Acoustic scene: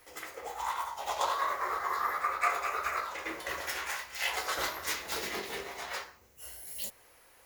restroom